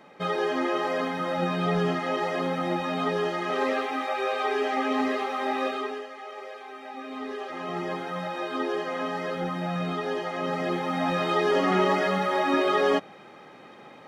Short piece of music thought as a background to make feel the viewer-listener uncomfortable.
ambience, atmosphere, dark, music